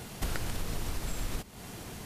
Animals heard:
Brown Creeper